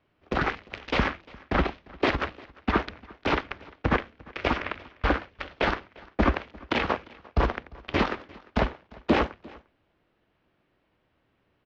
footsteps-gravel-01
field-recording, footsteps, gravel